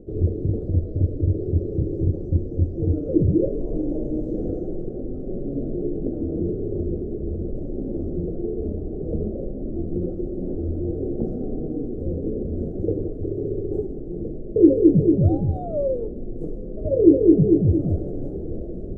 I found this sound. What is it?
Playing Ms. Pacman at the Musee Mecanique on Fisherman's Wharf in San Francisco.